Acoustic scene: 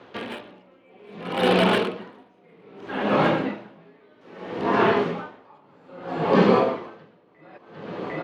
cafe